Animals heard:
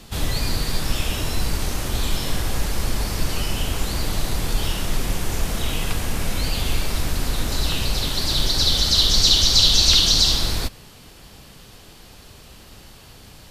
Black-throated Green Warbler, Eastern Phoebe, Ovenbird, Red-eyed Vireo